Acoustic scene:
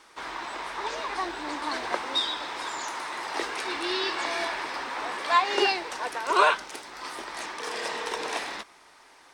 park